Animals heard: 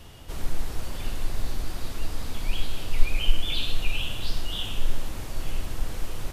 Ovenbird, Red-eyed Vireo, Scarlet Tanager